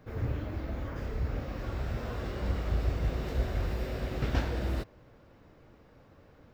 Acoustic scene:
residential area